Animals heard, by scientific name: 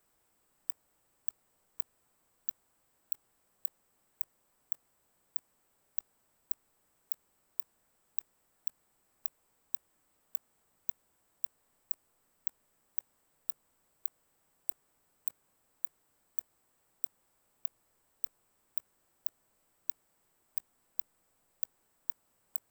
Cyrtaspis scutata